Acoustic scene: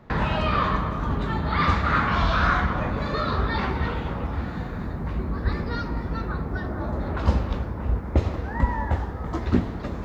residential area